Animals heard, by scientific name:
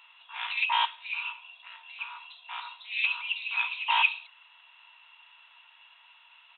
Dendropsophus minutus, Dendropsophus nanus, Physalaemus albonotatus, Scinax fuscovarius